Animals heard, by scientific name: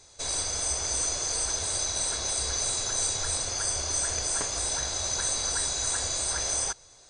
Leptodactylus notoaktites